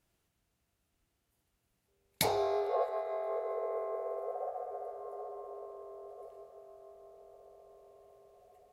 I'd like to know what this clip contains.
Two Man Saw - Single Hits 1
1.5 meter long crosscut two-man saw with wooden handles being hit at different strength levels, various hit tail alterations and manipulations as the body of the saw is being bent or shaken. Occasional disturbance in the left channel due to unexpected recording equipment issues.
blade, metal, saw, two-man-saw